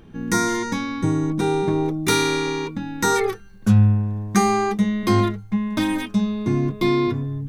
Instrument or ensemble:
acoustic guitar